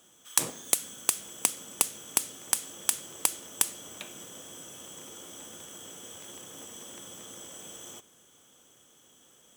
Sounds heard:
fire